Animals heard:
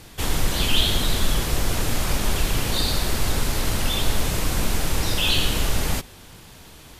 Red-eyed Vireo